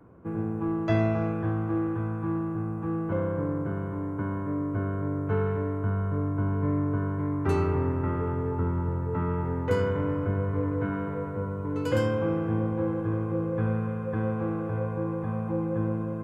"Faded Expressions" music for your project
Faded Expressions is an ambient piece of music that I created - and you can use it for your projects. This has always been one of my favorites and I now give it off to you and the creative minds out there. Hope you can do something with it.
to credit, credit
Nicholas "The Octopus" Camarena.
Nicholas "The Octopus" Camarena
ambient, cinematic, dramatic, expressions, faded, free, music, piano, soundtrack, tragedy